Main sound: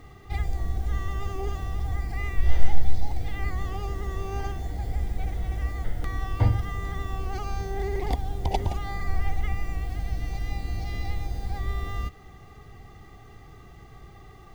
mosquito